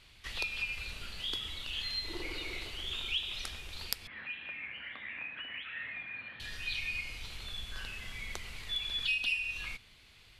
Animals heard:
Iiwi, Red-billed Leiothrix